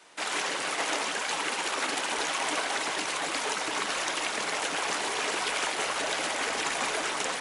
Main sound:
stream or river